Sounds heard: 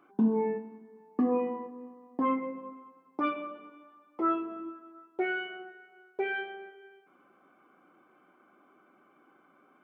percussion, musical instrument, music